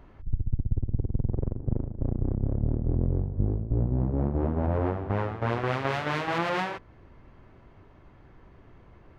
Pitch Rising D.
A rising pitch modulation starting in D and ending in a higher octave D.